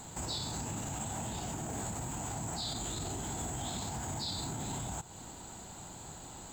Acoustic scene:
park